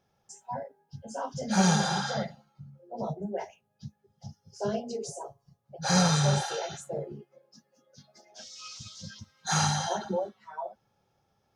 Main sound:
sigh